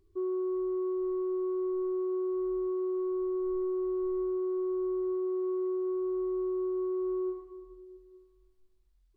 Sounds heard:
organ, keyboard (musical), musical instrument, music